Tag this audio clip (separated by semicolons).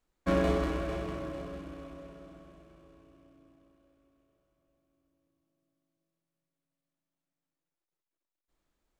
chinese; strings